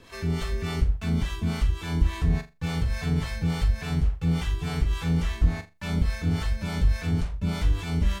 neon synth
beats, music, beepbox, synth, song, neon